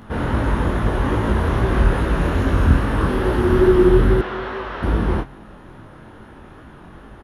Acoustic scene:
street